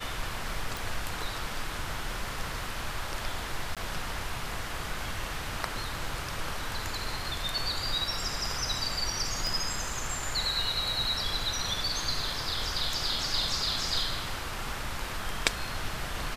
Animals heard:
Ovenbird, Winter Wren, Wood Thrush